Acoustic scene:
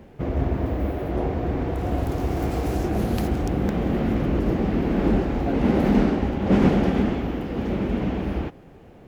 subway